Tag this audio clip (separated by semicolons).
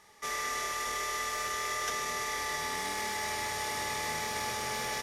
dry; hydraulic; forklift; close; lav; maneuvering